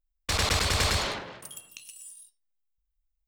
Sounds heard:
gunshot and gunfire, explosion